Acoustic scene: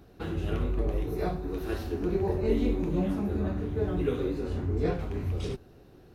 crowded indoor